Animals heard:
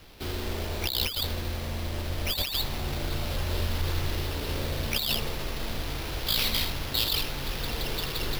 Eurasian Skylark, Hawaii Amakihi